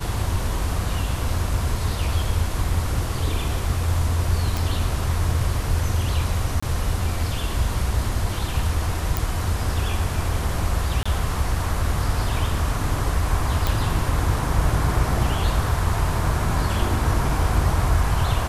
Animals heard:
Red-eyed Vireo